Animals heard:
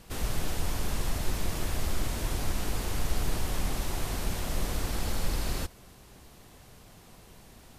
Dark-eyed Junco